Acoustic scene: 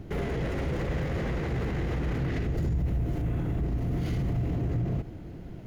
subway